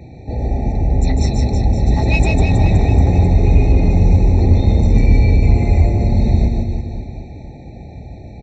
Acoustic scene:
car